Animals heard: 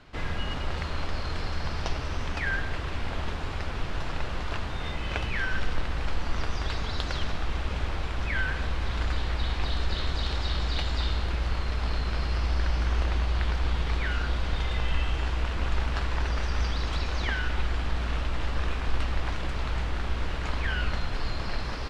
Black-throated Blue Warbler, Cedar Waxwing, Chestnut-sided Warbler, Ovenbird, Veery, Wood Thrush